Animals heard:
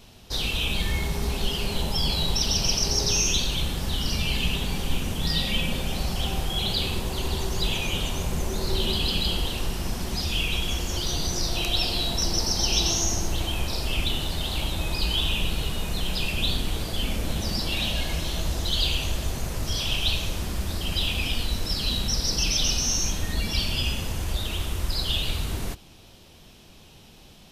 Black-and-white Warbler, Black-throated Blue Warbler, Chestnut-sided Warbler, Red-eyed Vireo, Wood Thrush